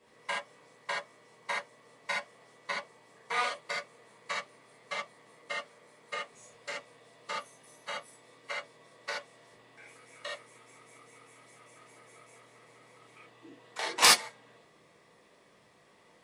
Inserting, reading and ejecting computer floppy disk (3.5")
computer, electromechanics, floppy, floppy-disk, machine, reading-floppy